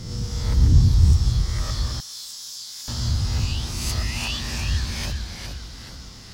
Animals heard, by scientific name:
Neotibicen pruinosus